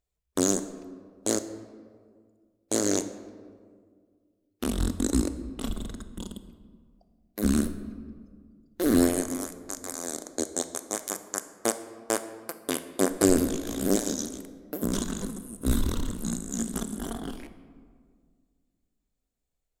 Fart Squeeze
I needed a comic sound for pressing something out of a bottle, so I did some fart noises with my mouth ;)